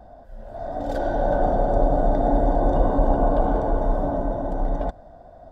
My peers and I recorded this in the Learning Audio Booth. We used a plastic hamster wheel and spun it into the mic. We edited the recording separately and mine came out eerie and atmospheric.